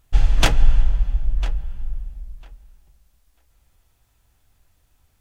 big switch flip
button, click, switch